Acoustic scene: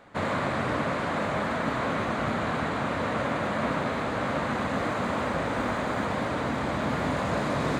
street